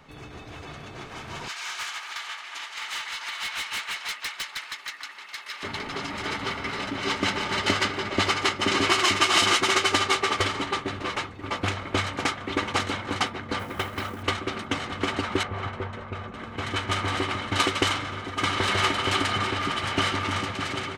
KE4077QX
Recording of the chain that is used to pull a ferry. Heavy metal to metal sound.
metal, chain, field-recording